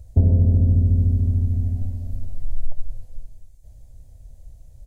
metal hit4
low, metal, hit